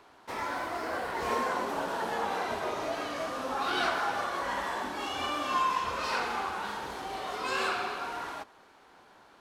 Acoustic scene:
crowded indoor